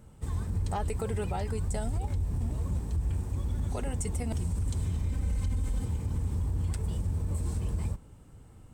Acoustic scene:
car